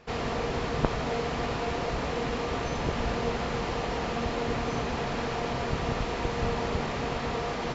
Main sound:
fan